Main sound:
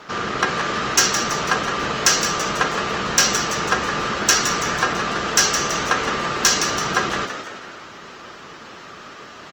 valve